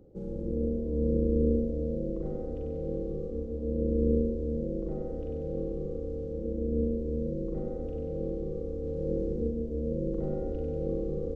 pad 007 deepspace hammered acoustics
deep pad sounds based on mallet sounds, physical modelling
dub, echo, experimental, key, mallet, pad, reaktor, sounddesign